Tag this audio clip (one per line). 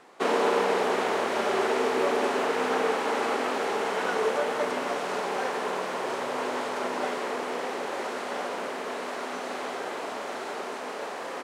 ambient
gallopade
anticopa
field-recording
riot
manifestations
horses